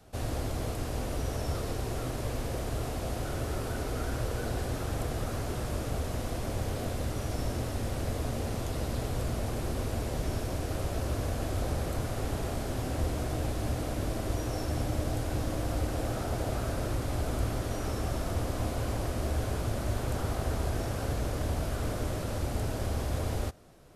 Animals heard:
American Crow, Red-winged Blackbird